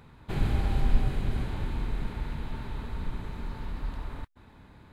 S-Bahn Berlin
Train sound Berlin S-Bahn @ Olympiastadion / Zoom H4n recorder & Soundman OKM II classic studio binaural mics